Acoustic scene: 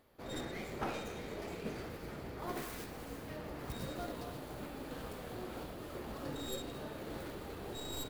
subway station